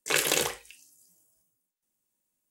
dripping water in to a bucket. Recorded with a stereo microphone.